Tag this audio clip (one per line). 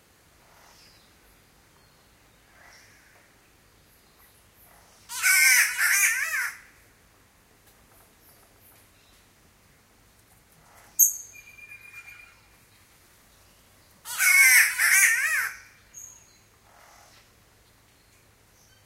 ailuroedus-melanotis
atherton-tablelands
bird
carbird
cat-bird
field-recording
lake-eacham
queensland
rain-forrest
stereo
tropical
tropics